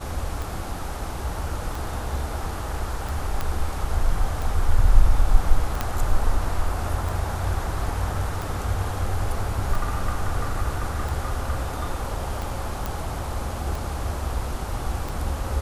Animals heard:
Yellow-bellied Sapsucker